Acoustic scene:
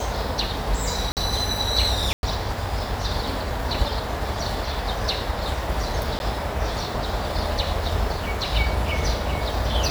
park